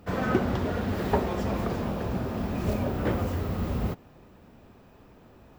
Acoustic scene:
subway station